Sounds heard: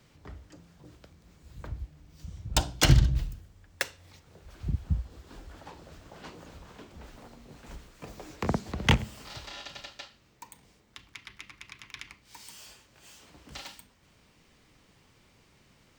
door open close, footsteps, keyboard typing, light switch